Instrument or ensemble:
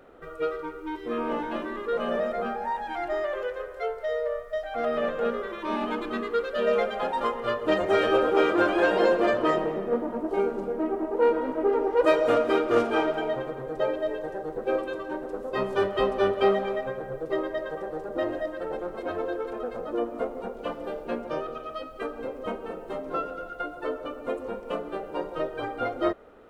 wind octet